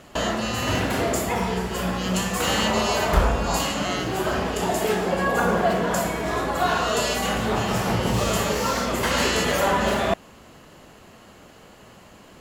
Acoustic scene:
cafe